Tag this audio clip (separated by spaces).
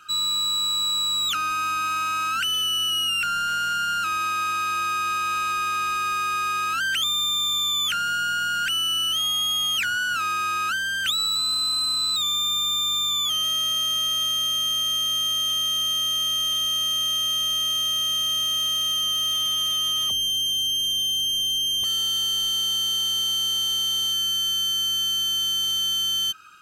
beeps harsh high-pitich irritating Mute-Synth-2 Mute-Synth-II